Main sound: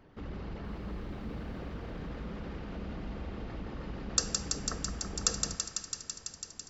valve